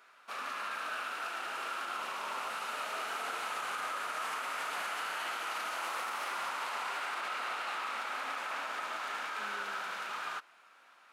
SF Sideshow
San Francisco Sideshow, 16th and Potrero
Sideshow (automobile exhibition) from Wikipedia;
"A sideshow is an informal demonstration of automotive stunts now often held in vacant lots, and public intersections, most often in the East Bay region of the San Francisco Bay Area, United States. Sideshows first appeared in Oakland, California in the 1980s as informal social gatherings of youth. Common activities at sideshows include doughnuts and ghostriding. The latter involves driving a car, opening the door and climbing out, blasting off, sometimes onto the hood, sometimes standing or dancing next to the car while the car continues to roll. Violent incidents, including fights and shootings, sometimes occur at the events."
auto, automobile, burning-rubber, car, car-chase, doughnuts, drag, drive, driving, engine, ghostriding, motor, muscle-car, race, racing, rev, revving, ride, San-Francisco, screech, sideshow, skid, speed, spin, spinning, stunt, tire, tires, trick, vehicle